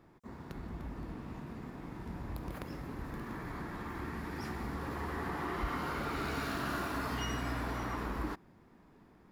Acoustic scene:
residential area